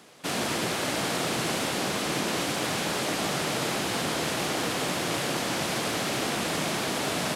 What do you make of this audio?
Big waterfall 2 at Krka falls
A big waterfall at Krka falls.
ambience, falls, field-recording, krka, water, waterfall